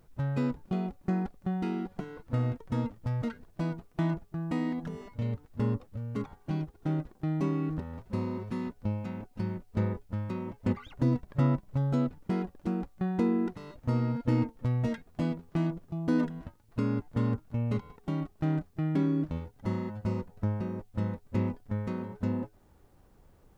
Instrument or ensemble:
acoustic guitar